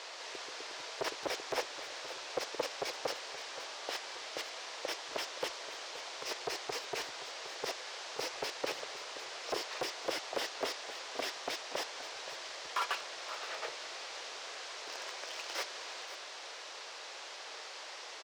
Me tapping a series of objects on a block of heavy, toothy paper. A pencil eraser, metal nail file, empty straw wrapper, a metal hole-punch, and a crinkled wadded up paper.